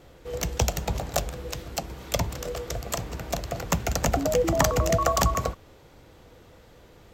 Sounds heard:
keyboard typing, phone ringing